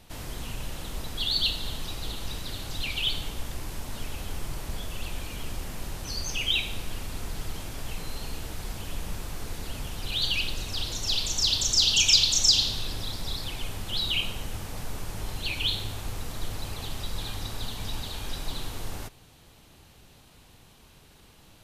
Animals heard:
Mourning Warbler, Ovenbird, Red-eyed Vireo